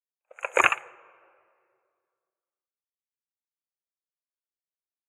Wood Break
Made of pieces of dry tree.
crackle, crackling, broken